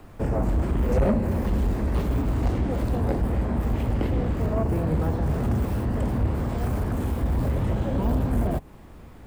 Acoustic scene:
residential area